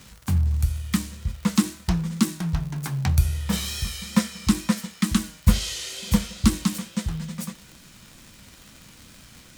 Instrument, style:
drum kit, neworleans